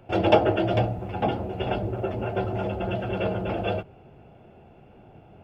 Contact Mic Newport Footbridge Floor 02
contactmic, vibration, footbridge, eerie, contact, newport, southwales, bridge, rumble